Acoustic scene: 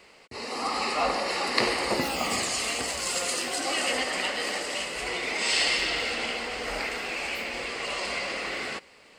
subway station